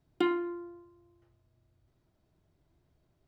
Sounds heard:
plucked string instrument, musical instrument, music